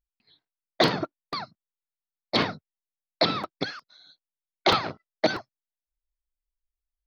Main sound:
cough